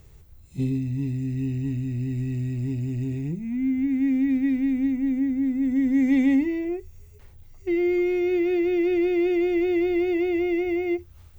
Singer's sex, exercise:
male, long tones